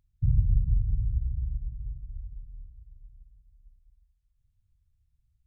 Lots of lows, perhaps inaudible on small speakers. Not quite so "ringy" or gong-like as the original Cinematic Boom, and perhaps better because of that fact. This one has some frequency shaping, especially at the very beginning (first 80 ms) to give a subtle feeling of impact, and has been reverberated for a very smooth decay. This is the 44.1/16 version. Created within Cool Edit Pro.